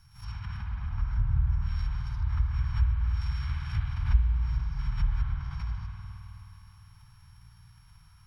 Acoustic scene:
residential area